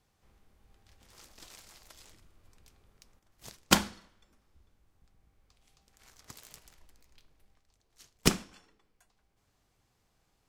Dropping Bag of Bread
Dropping a loaf of bread (actually, it's Turkish pita bread or whatever the proper translation is) in a plastic bag.
Recorded with Zoom H2. Edited with Audacity.
bread, damage, drop, dropping, fall, falling, food, item, object